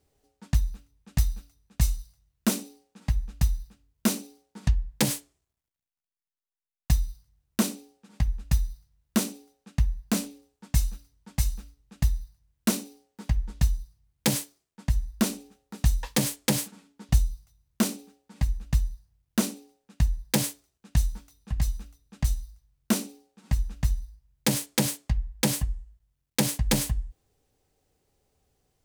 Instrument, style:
drum kit, hiphop